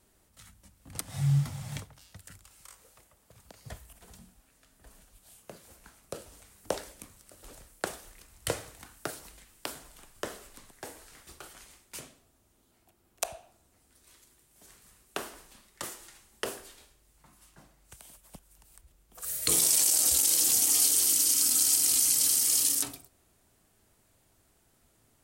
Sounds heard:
footsteps, light switch, running water